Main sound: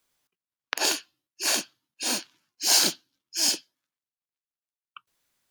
sniff